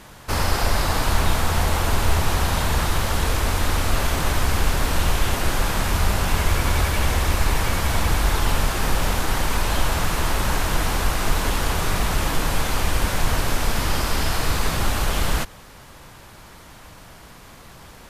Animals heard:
Pine Warbler